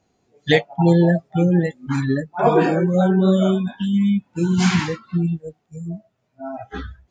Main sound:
sigh